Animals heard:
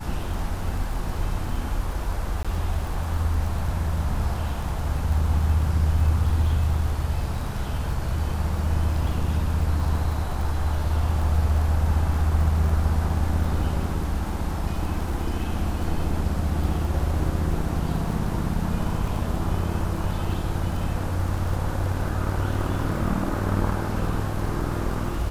Red-breasted Nuthatch, Red-eyed Vireo